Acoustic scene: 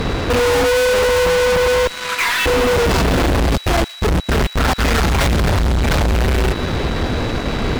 bus